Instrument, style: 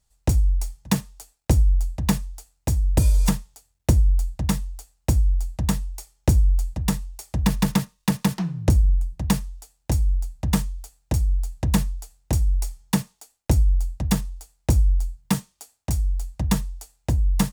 drum kit, rock